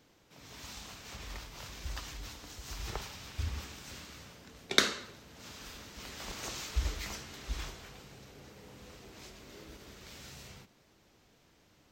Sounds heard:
footsteps, light switch